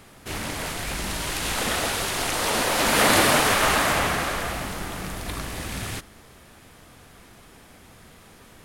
Son de la mer Méditerranée. Son enregistré avec un ZOOM H4N Pro et une bonnette Rycote Mini Wind Screen.
Sound of a Mediterranean Sea. Sound recorded with a ZOOM H4N Pro and a Rycote Mini Wind Screen.
seaside, beach, water, mediterranean, waves, south-of-france, wave, sea